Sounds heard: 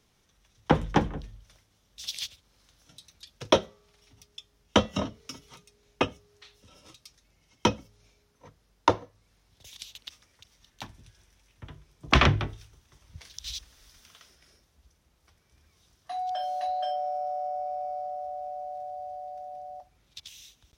bell ringing, wardrobe drawer open close